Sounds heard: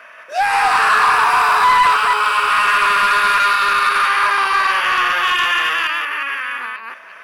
screaming, human voice